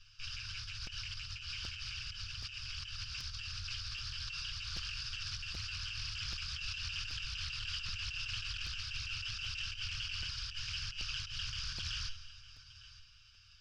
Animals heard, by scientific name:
Sphaenorhynchus surdus